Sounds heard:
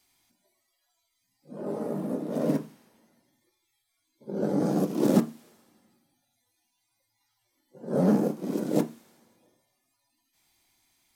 zipper (clothing), domestic sounds and home sounds